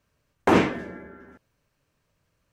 hit lid with sledge hammer
Hit lid of Piano with Sledge Hammer.
Hammer, Hit, lid, Piano, Sledge